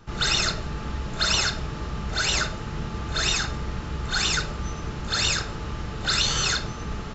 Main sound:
slide rail